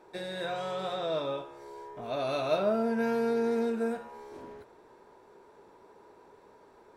Kaustuv Rag-Bhatiyar
This rendition was performed at a get-together at Xavier Serra's residence.
The Bandish lyrics are : Ananda Karo Ghadi Mangal Ki Aayi. The sound was recorded using a Sony PCM D-50 recorder.
Hindustani, CompMusic, Bhatiyar